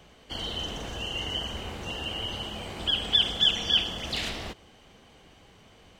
Bushland/Forest Dense Birds and Trees
Recording of ambient birds and some wind through the trees at Point Halloran. This sample has dense birds and very light wind.
Captured with a BP4025 microphone and ZOOM F6 floating-point recorder.
trees, forest, ambient, field-recording, birds, nature, bush, wind, ambience